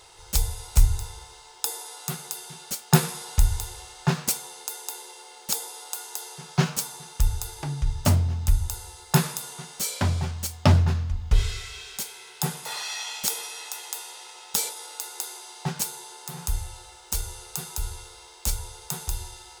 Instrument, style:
drum kit, jazz